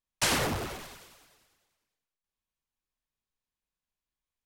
Generated with SFXR. 8 bit sounds for your sound/game designing pleasure!
8, SFX